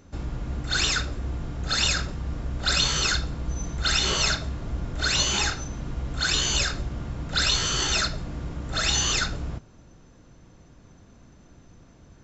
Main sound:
slide rail